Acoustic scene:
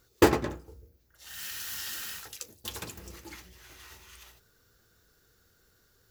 kitchen